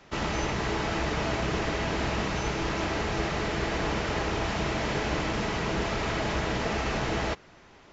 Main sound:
fan